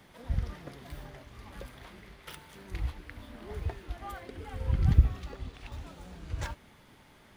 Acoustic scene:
park